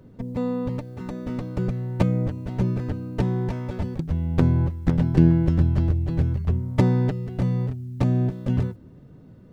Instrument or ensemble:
acoustic guitar